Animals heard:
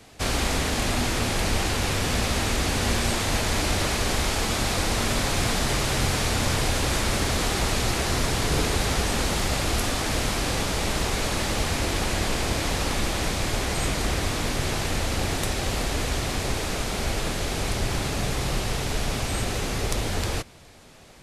Northern Cardinal